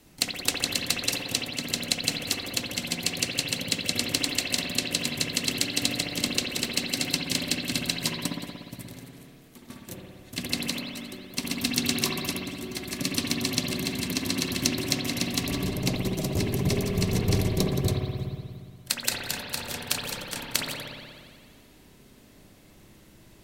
recording of typing on a manual typewriter, a couple of small jams